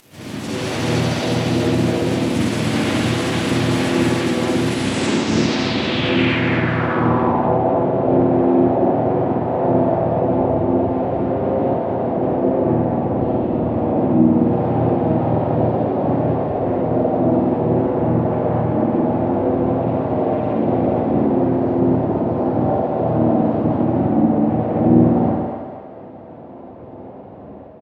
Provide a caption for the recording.
A swarm of wasps recorded in my backyard with a Sony PCM D100.
Insect, Fly, Swarm, Wasp, Bee, Buzz